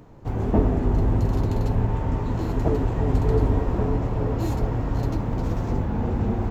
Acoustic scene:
bus